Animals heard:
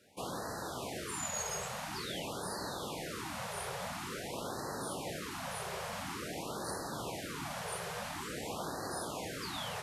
Rufous-collared Sparrow, unidentified bird